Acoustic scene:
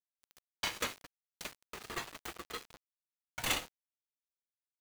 kitchen